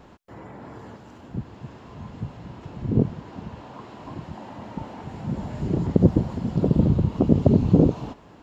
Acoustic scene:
street